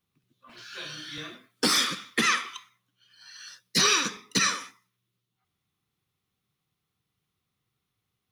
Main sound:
cough